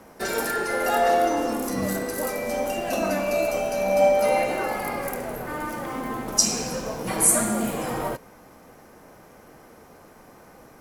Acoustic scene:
subway station